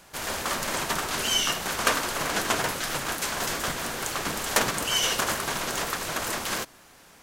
Rain in my backyard